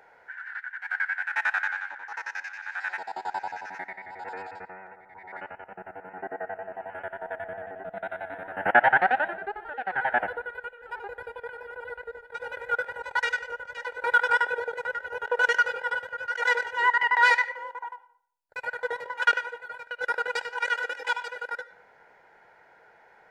Questionable noise made like a Frankenstein monster on koala sampler.
You’re welcome.
If this becomes useful, please do tell, with links I’d like to hear your stuff.